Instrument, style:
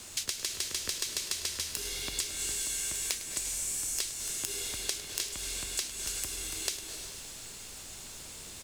drum kit, blues